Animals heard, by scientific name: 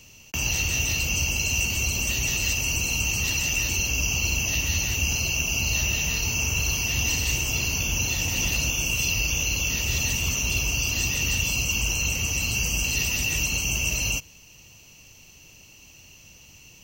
Microcentrum rhombifolium